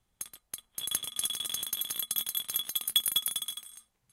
Object in glass jar
scrapes, objects, thumps, variable, hits, taps, brush, random